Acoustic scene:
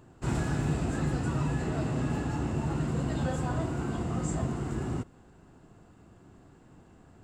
subway